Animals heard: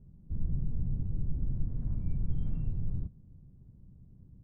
Hermit Thrush